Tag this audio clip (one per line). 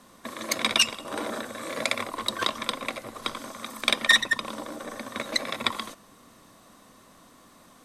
close
coffee
creak
creaky
foley
griding
grinder
loop
mechanism
rodeNTG4
rusty
small
squeak
squeaking
squeaky
turning
wheel
zoomH5